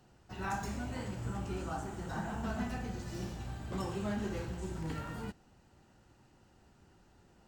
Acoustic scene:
restaurant